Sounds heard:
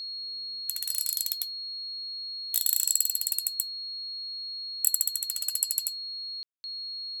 tools